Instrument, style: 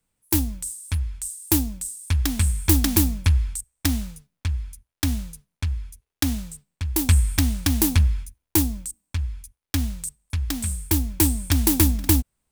drum kit, rock